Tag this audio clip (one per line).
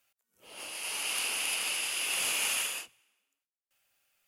nature
snakes
snake
rainstick
snake-hiss
wildlife
foley
gentle
hiss